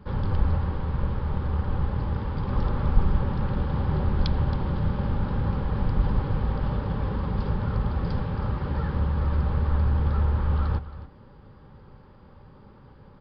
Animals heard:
American Crow